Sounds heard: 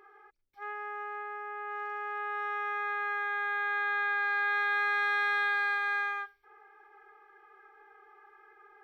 wind instrument and woodwind instrument, musical instrument, music